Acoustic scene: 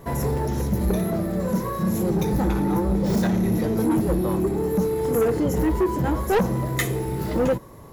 crowded indoor